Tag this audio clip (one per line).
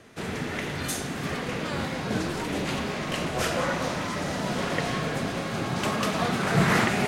voices
Austria
ambience
fun-ride
Prater
people
field-recording
park
talking
amusement
Vienna
crowd
ambiance
general-noise
laughing